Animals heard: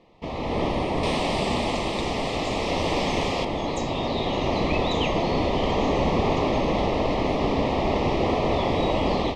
Rufous-breasted Wren